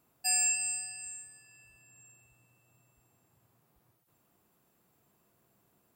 Soft wrench hit F#3
Recorded with DPA 4021.
A chrome wrench/spanner tuned to a F#3.
ring, percussive, Wrench, high, spanner, harmonics, chrome, hit, tonal, dissonant, metal